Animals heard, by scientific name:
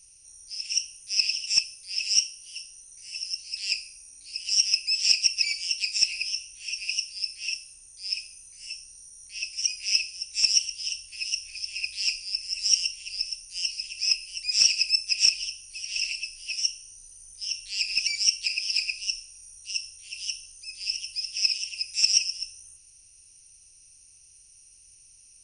Dendropsophus minutus